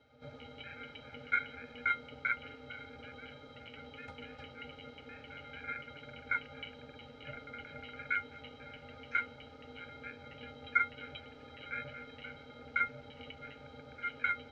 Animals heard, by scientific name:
Boana bischoffi, Leptodactylus latrans, Sphaenorhynchus surdus